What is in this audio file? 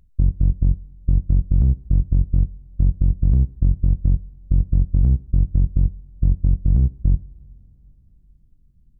one more bassline